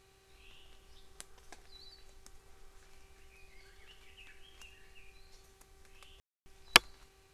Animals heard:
Omao, Red-billed Leiothrix, Warbling White-eye